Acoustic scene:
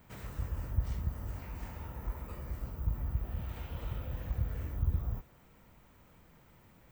residential area